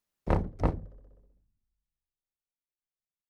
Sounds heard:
knock, door, domestic sounds and home sounds